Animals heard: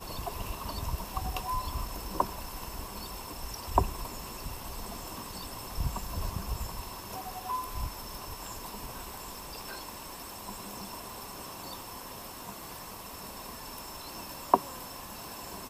Tropical Boubou